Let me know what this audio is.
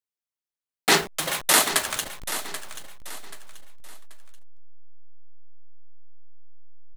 Laptop Drop 6
Laptop dropping on concrete.